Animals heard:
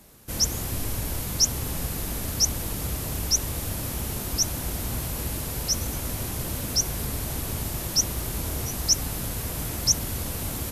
White-crowned Sparrow